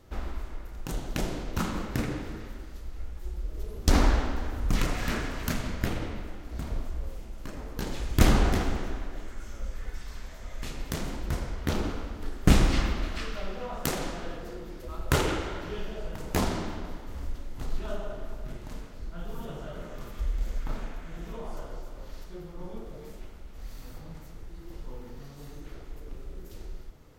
Fight club trainings OMNI 27.02.16
OMNI recording made with Roland R-26 built-in mics in fight-club gym during training.